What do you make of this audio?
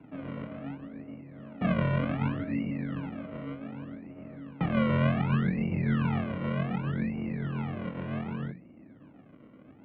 Typical underwater atmosphere. This is a synthetic sound created and layered with several synthesizers.
cinematic, clumsy, cold, dark, deep, impending, metallic, muted, resonant, roar, roaring, slow, submarine, under-water, underwater, water